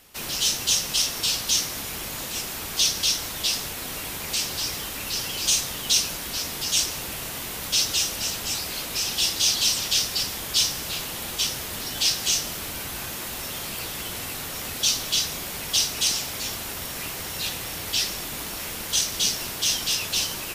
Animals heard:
Mocking Cliff-Chat